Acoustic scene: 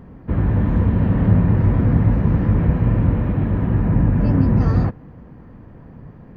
car